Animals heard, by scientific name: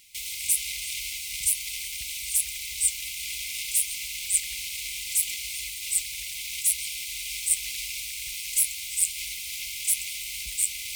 Eupholidoptera schmidti